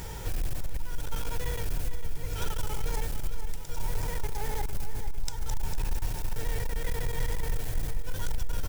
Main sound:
mosquito